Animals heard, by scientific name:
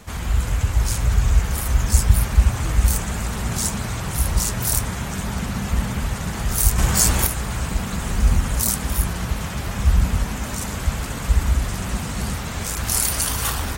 Chorthippus brunneus